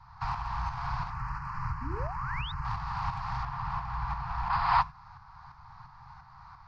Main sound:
fan